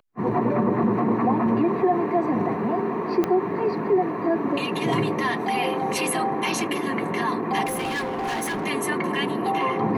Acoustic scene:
car